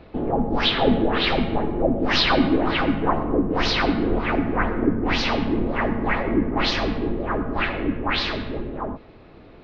Noise Cache 5
Another weird sound made by "wah wah-ing" and echoing Audacity's noise choices.
noise, psychic, space, weird